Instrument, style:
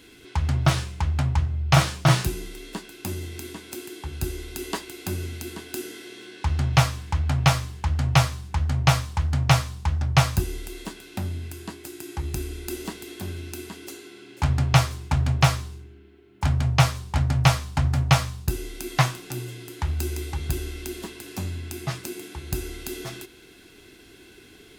drum kit, latin